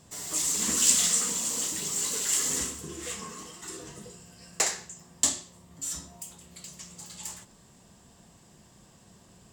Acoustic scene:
restroom